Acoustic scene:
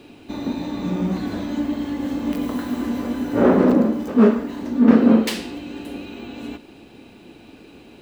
cafe